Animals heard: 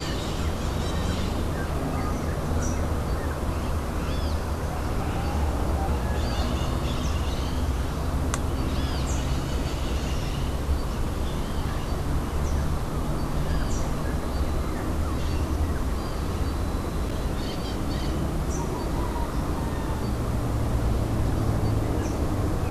Crimson-fronted Parakeet